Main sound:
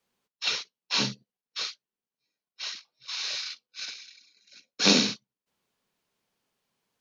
sniff